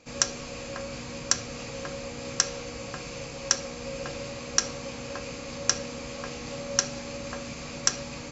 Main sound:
valve